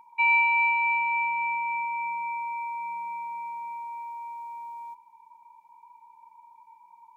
Sound of a bell hitted by a small metal ball inside it.